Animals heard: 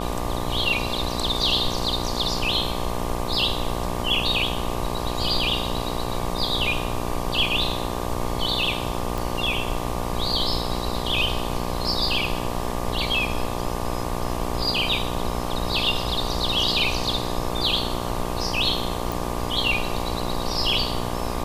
Dark-eyed Junco, Ovenbird, Red-eyed Vireo